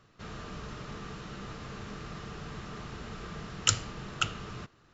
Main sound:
valve